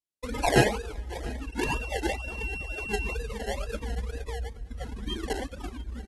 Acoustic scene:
restaurant